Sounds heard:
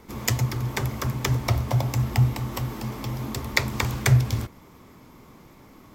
keyboard typing